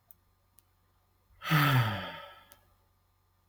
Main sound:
sigh